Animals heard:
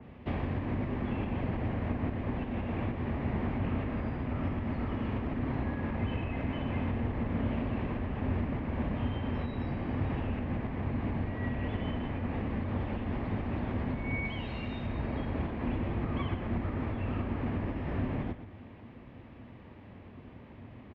American Crow, Hermit Thrush, Ovenbird, Red-eyed Vireo, Yellow-bellied Sapsucker